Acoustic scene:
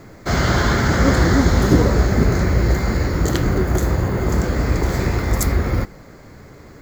residential area